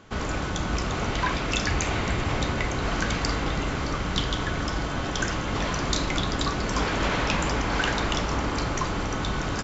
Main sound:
pump